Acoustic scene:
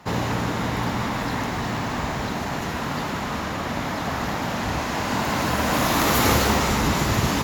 street